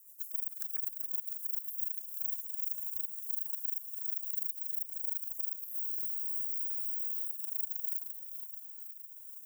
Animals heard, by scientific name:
Platycleis albopunctata